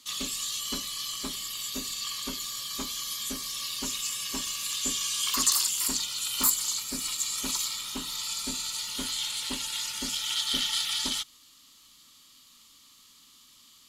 This is a recording of steaming milk on the espresso machine.
This recording has not been altered.
Signal Flow: Synco D2 > Zoom H6 (Zoom H6 providing Phantom Power)